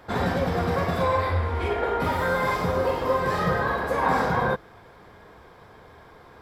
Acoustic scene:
crowded indoor